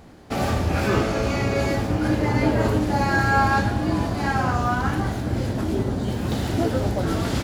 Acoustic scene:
crowded indoor